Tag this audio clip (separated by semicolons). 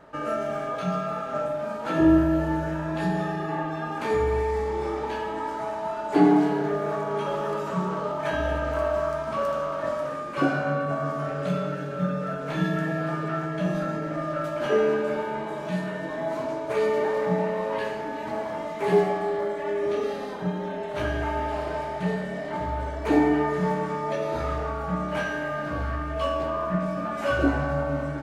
Kraton; xylophone; gender; vocal; Indonesia; swara; field-recording; peking; court; gamelan; metallophone; pendopo; Yogyakarta; saron; wayang; traditional; Java; Asia; Jogja; sultan; music; Sindhen; gong; karawitan; percussion; palace; boning; kendang